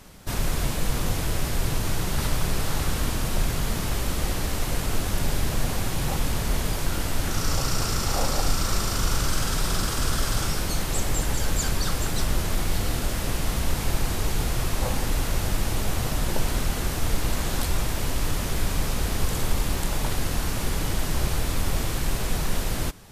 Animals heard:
Red Squirrel